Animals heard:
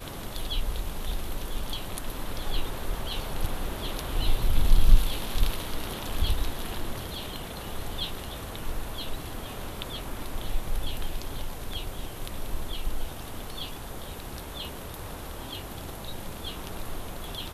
Hawaii Amakihi